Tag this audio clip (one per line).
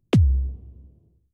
drum
kick
bass-drum
bassdrum